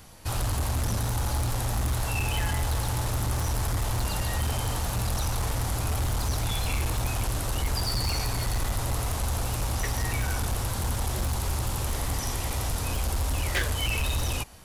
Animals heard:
American Goldfinch, Eastern Kingbird, Red-winged Blackbird, Wood Thrush